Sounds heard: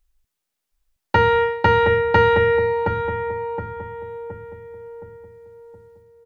piano, keyboard (musical), musical instrument, music